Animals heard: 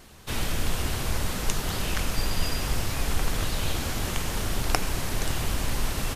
Black-throated Green Warbler, Red-eyed Vireo